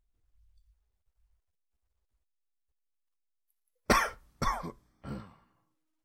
A small, multi-part cough, well-suited to denote uncomfortable silence, like a more natural alternative to using crickets to demonstrate a lack of reaction from an audience. Recorded on Blue Snowball for The Super Legit Podcast.